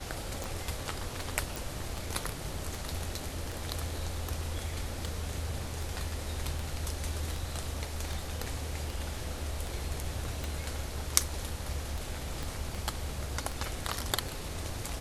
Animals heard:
unidentified bird